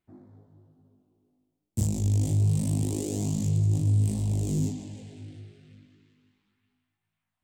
I love notch filters, so, this is a evidence. A hard distorted reese with different cutoff values for each hit.
reese, dark, hard, distortion, notch, flanger